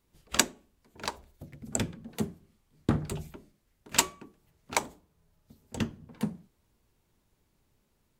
FX SaSc Door 19 Lock Berlin Flat Apartment Bathroom Opem Close 2 Versions
Door 19 Lock Berlin Flat Apartment Bathroom Opem Close 2 Versions